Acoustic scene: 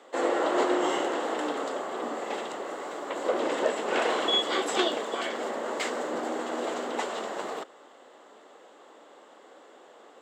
bus